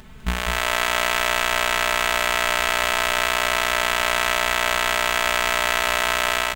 My Alesis QS6 just sitting there blasting me with EMP death rays... recorded with old phone pickup microphone.